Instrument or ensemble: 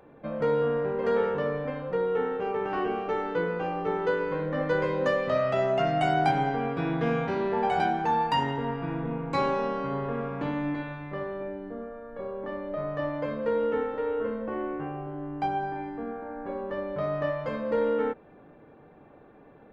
solo piano